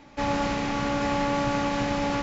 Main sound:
fan